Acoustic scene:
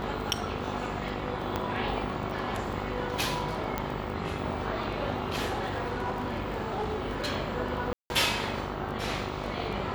restaurant